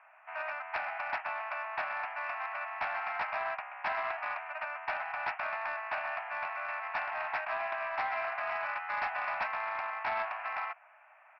11172013 dblSpd organDrums
I have no real memory of making this recording from 2013 but I recognized the theme from other sound files I've uploaded and so I decided this recording would fit in well here.
Recording using the DM-1 iOS app and the Alesis QS8, played back at double speed.